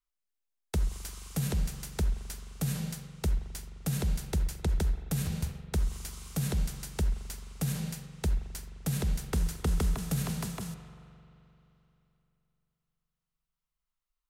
96 Bpm DIY Synthwave Drum Loop
100% synthesised '80s' drum loop that I made using mostly 'Drumaxx' plugin from FL Studio and it's native plugins (:
Kick, Retrowave, Snare